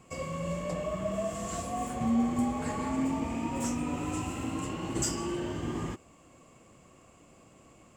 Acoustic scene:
subway